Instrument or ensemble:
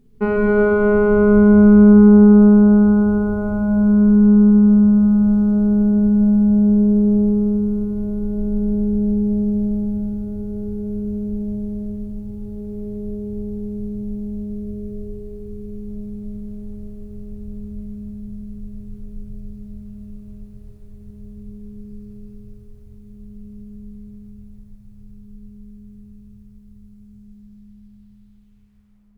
grand piano